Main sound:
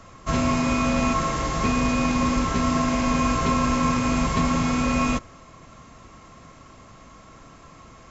slide rail